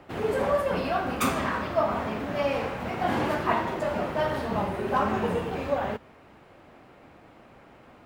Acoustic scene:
restaurant